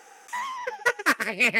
A very mischievous laugh.
Creepy-Laugh, Happy-Laugh, Laugh, Laughing, Mischievous, Voice, Wheeze